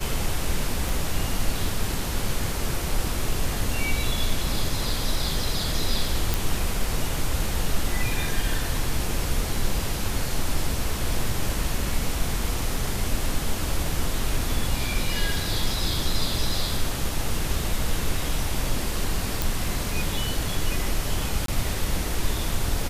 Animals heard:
Hermit Thrush, Ovenbird, Wood Thrush